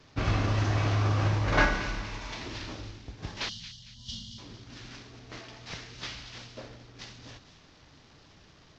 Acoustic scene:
elevator